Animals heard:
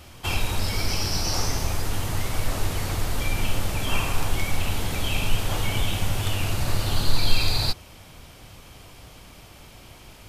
American Robin, Black-throated Blue Warbler, Pine Warbler